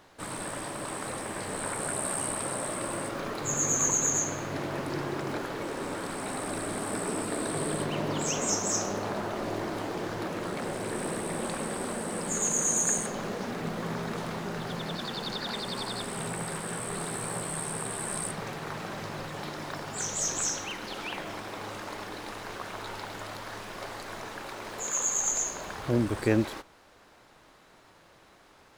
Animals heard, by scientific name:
Tettigonia caudata